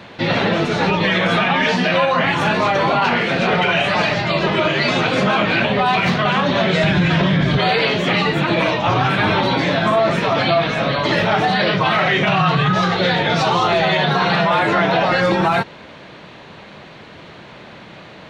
noisy cambridge pub
I needed the sound of a busy pub that was noisy enough that people were shouting to each other. This was recorded in a busy Cambridge pub, UK, on a cold Saturday night in January.